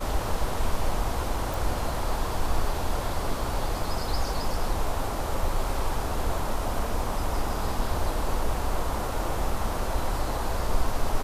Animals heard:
Chestnut-sided Warbler